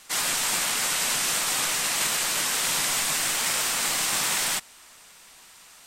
Waterfall/Cascade sounds
This is the sound of a 8 meter waterfall, cascade that is that big but with a high flow of water.
creek, field-recording, nature, stream